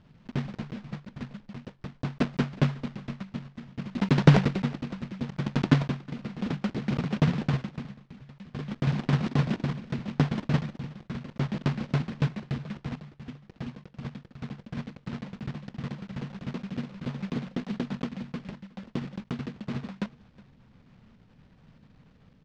small clay drum, rolling sound with fingers
clay, drum, fingers, rolling, small, sound